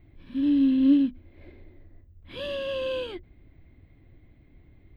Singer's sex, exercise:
female, long tones